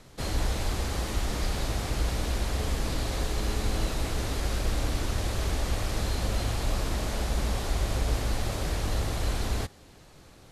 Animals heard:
American Goldfinch